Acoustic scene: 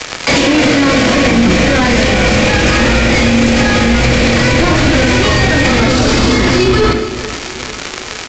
cafe